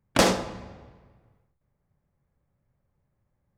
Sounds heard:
explosion